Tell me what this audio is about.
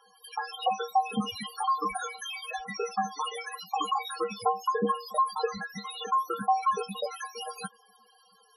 digital water drops
Josh Goulding, Experimental sound effects from melbourne australia.